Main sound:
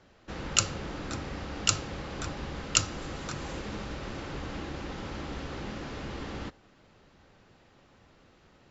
valve